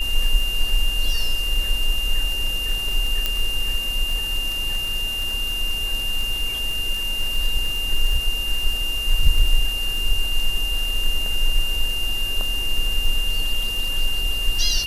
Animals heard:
Hawaii Amakihi